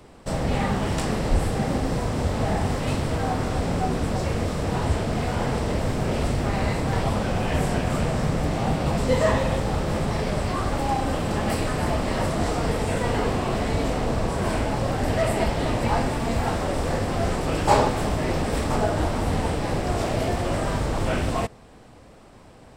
Oxford covered market ambience
A short extract from a longer recording made in Oxford's covered market on 6th May 2014. Passers-by talking, items being moved about, coins.
field, market, oxford, shops